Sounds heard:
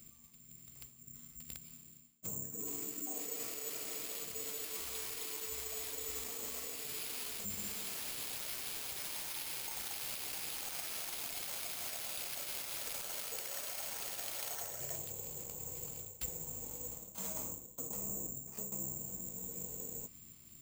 running water, toilet flushing, window open close